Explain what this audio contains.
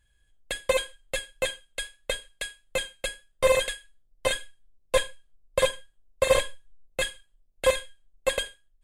A series of irregular metallic blips. Made on an Alesis Micron.
alesis, blips, metallic, micron, synthesizer